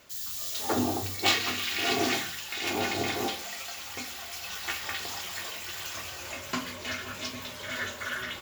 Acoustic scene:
restroom